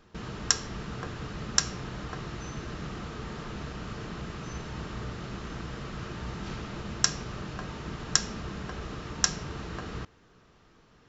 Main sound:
valve